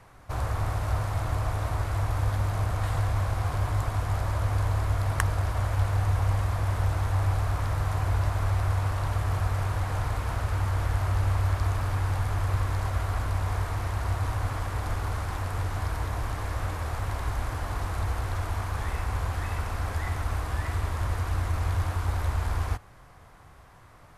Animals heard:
Yellow-bellied Sapsucker